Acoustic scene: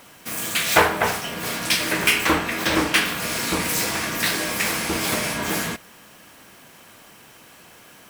restroom